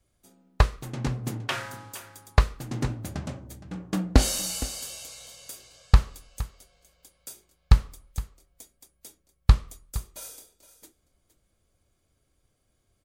Reggae drum loops